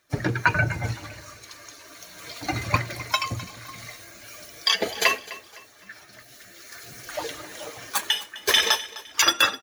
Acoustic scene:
kitchen